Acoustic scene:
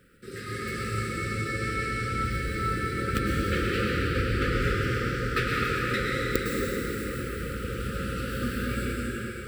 cafe